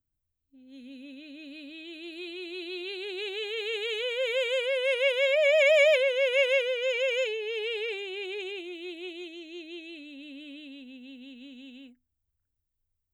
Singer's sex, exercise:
female, scales